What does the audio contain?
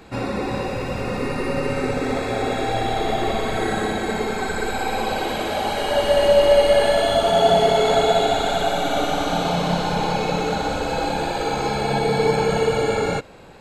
This one is a violin tuning sound. I slowed it down and modified it in Wavepad.
horror, slow, violin